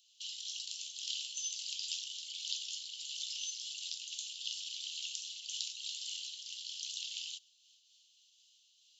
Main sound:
pump